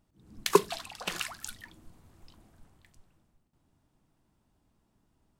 Splash, Small, A
Audio of a small splash by throwing a plastic grenade (toy!) filled with water into a swimming pool. Some minor EQ cleaning to reduce the ambient noise. About 1 meter from the recorder.
An example of how you might credit is by putting this in the description/credits:
The sound was recorded using a "H1 Zoom recorder" on 16th August 2017.
pebble, rock, small, splash, splashing